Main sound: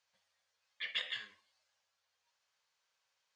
throat clearing